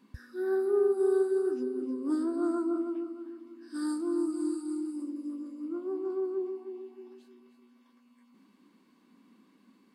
Nayruslove - Girl Vocalizing cleaned
However, it has this very strong gain buzz to it and I went to great lengths to get rid of it is a much as possible, so here it is.
voice, girl, female, humming, soft, vocal